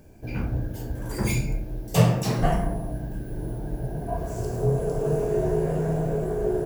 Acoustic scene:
elevator